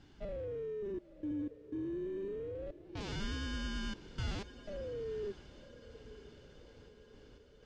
quantum radio snap114
Experimental QM synthesis resulting sound.
experimental, drone, sci-fi, noise, soundeffect